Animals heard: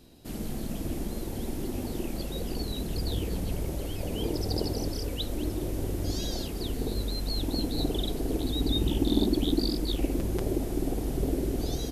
Eurasian Skylark, Hawaii Amakihi, Warbling White-eye